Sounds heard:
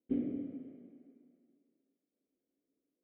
fireworks, explosion